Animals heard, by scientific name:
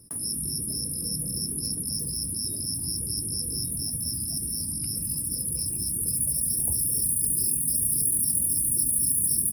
Eumodicogryllus bordigalensis